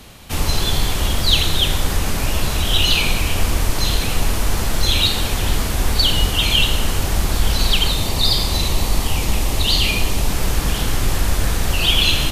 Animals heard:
American Robin, Blue-headed Vireo, Red-eyed Vireo